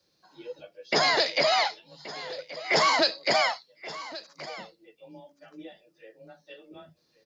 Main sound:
cough